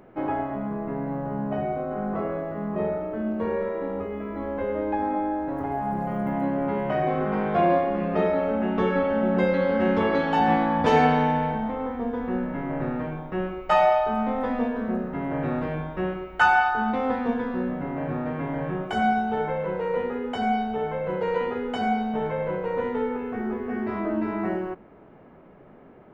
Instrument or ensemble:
solo piano